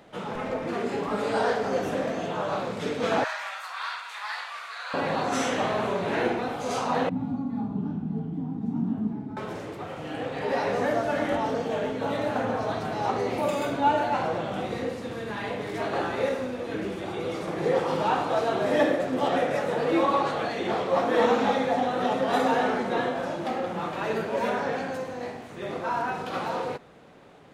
Indian Coffeehouse (M/S stereo)